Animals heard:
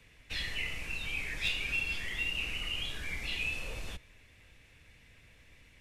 Red-billed Leiothrix